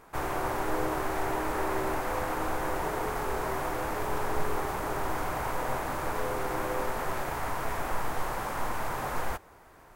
Atlanta Barred Owl - Backyard
A Barred Owl recorded in my backyard Atlanta GA 2/10/2009. Recorded with an M-Audio Micro-Track I and an Audio-Technica Stereo Condenser mic.